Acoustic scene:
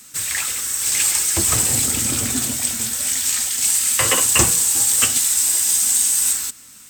kitchen